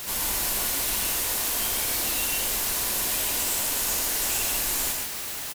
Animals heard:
Black-capped Chickadee, Hermit Thrush, Red-eyed Vireo